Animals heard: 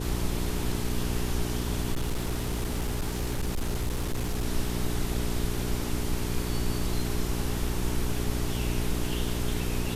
Black-throated Green Warbler, Scarlet Tanager